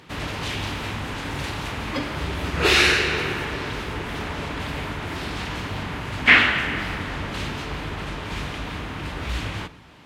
Road underpass. Heavy traffic. Reverberant footsteps and voices.
Recorded with pair of DPA4060 and SD MixPre-D in pseudo-binaural array